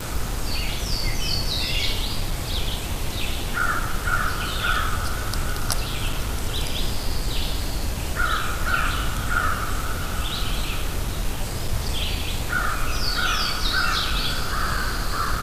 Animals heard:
American Crow, Louisiana Waterthrush, Pine Warbler, Red-eyed Vireo